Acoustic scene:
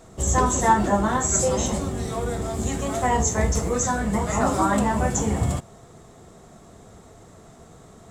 subway